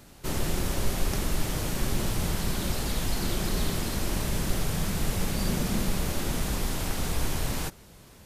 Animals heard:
Ovenbird